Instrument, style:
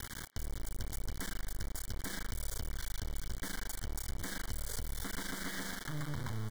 drum kit, hiphop